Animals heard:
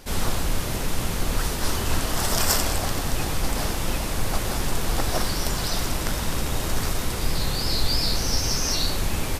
Magnolia Warbler, Northern Parula